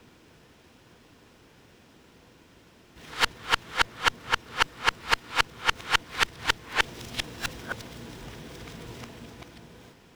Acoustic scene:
kitchen